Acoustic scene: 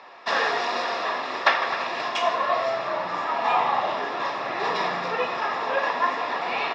cafe